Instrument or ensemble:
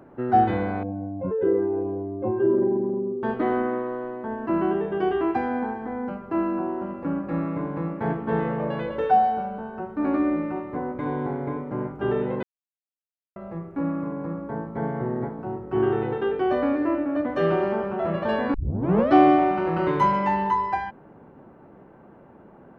solo piano